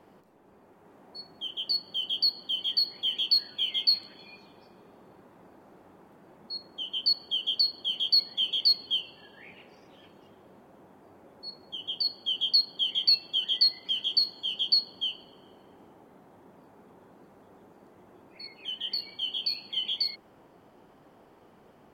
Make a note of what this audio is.
bird in the Hague at dawn 6
Bird singing in a city park of the Hague at dawn. Recorded with a zoom H4n using a Sony ECM-678/9X Shotgun Microphone.
Dawn 09-03-2015
birds, city, dawn, field-recording, hague, netherlands